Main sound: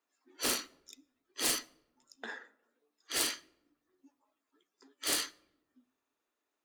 sniff